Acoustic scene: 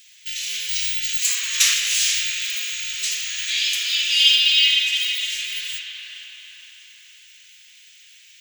crowded indoor